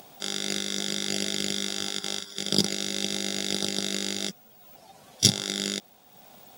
An Arc Welder, zapping.
arc-welder, electric, electricity, electric-shock, shock, welder, zap, zapping